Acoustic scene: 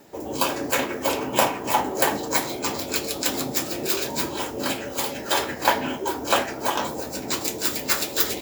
restroom